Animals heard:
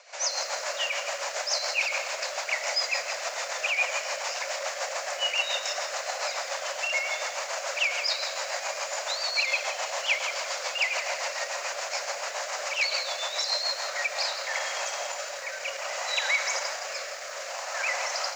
Eastern Wood-Pewee, Gray Catbird